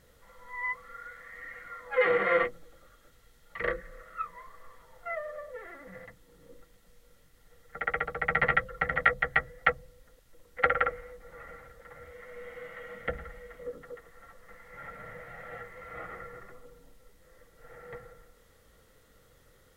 Bob Ulrich trees creaking
A very clean recording of tree branches rubbing together. Because they were recorded using a contact mic, there is no wind noise mucking things up.
Posted by permission of the recordist, Bob Ulrich.
creaking, wood, creak, trees, spooky, rubbing